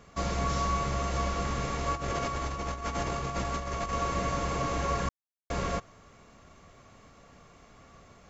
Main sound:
fan